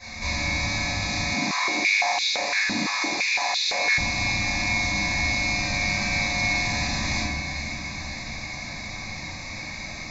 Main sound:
pump